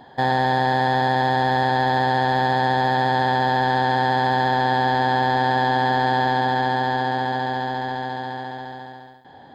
Long Uh
"uh," sound. manipulated
voice, word, vocal, speech, stretched, ease, male